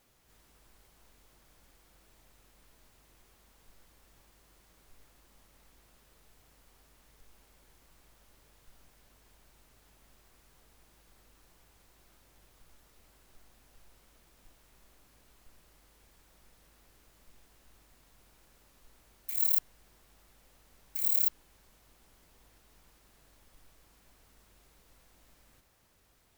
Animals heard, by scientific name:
Rhacocleis germanica